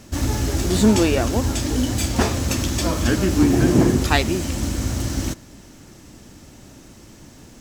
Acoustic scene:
crowded indoor